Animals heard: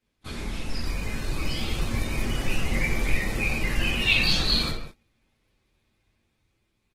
Red-billed Leiothrix